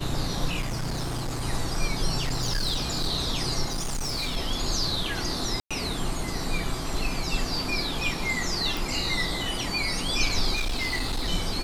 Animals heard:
Rufous-collared Sparrow, Yellow-backed Oriole